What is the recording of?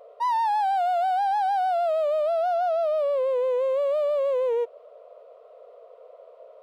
This file contains 2 versions of a theremin "spiralling" down from very high to very low. Each is a different length and each is varied in terms of vibrato. Infinite sonic possibilities in the hands of anyone who loves to experiment!
Every effort has been made to eliminate/reduce hum and distortion (unless intentionally noted).